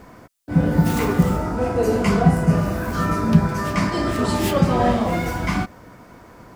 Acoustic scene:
cafe